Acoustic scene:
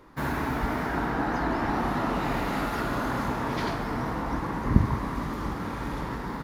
residential area